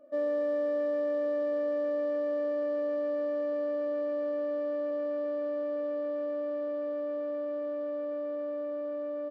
Drone 1 High
Just a cool fade-out for a project I was working on. Stringish, with a lot of reverb. Pitch-shifted up an octave. A D note.